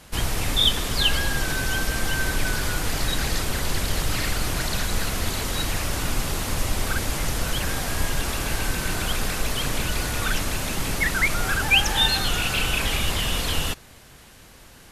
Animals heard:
Pygmy Batis, Somali Tit, Spotted Morning-Thrush